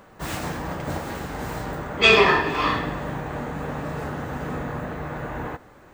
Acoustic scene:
elevator